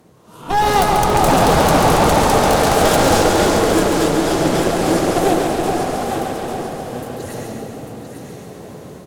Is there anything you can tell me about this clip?
181106 crowd cheer applaud laugh hall
Crowd Cheer Applaud with laugh in a very big hall